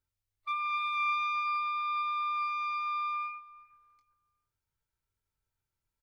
Sax Soprano - D6
Part of the Good-sounds dataset of monophonic instrumental sounds.
instrument::sax_soprano
note::D
octave::6
midi note::74
good-sounds-id::5602